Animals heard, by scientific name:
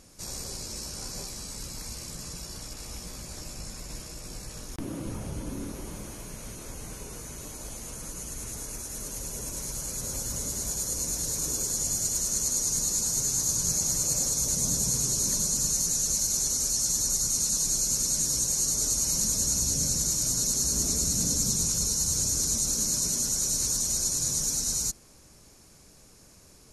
Neotibicen linnei